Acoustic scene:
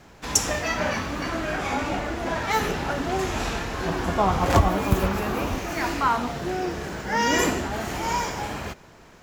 crowded indoor